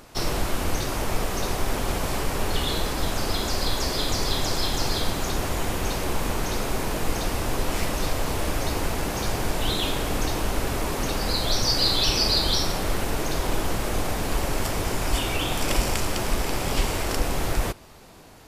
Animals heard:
Blue-headed Vireo, Common Yellowthroat, Golden-crowned Kinglet, Least Flycatcher, Ovenbird